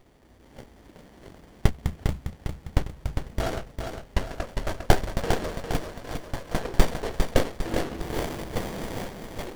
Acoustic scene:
kitchen